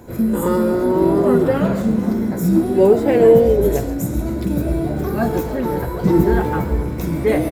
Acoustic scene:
crowded indoor